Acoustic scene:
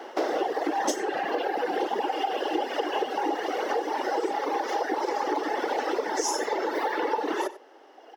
subway